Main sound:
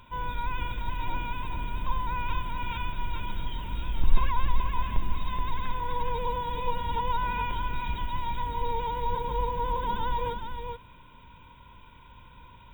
mosquito